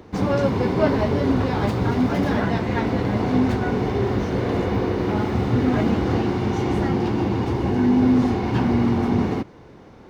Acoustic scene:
subway